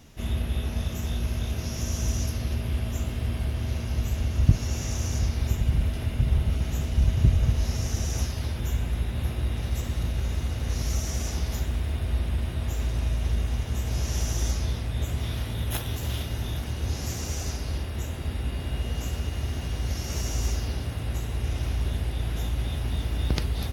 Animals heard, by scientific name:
Magicicada cassini